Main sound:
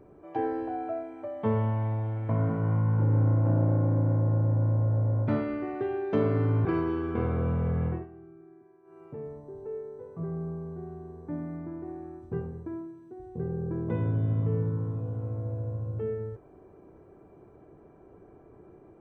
piano